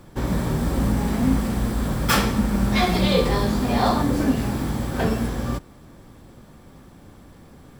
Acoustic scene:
cafe